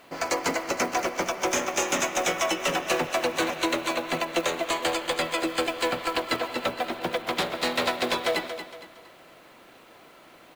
A guitar-like synth "arpeggiated" sequence. In a wide space.
Part 2 : medium.
Saturation, Wide, Arpeggio, Strings, Tape, Synth, Space, Plucked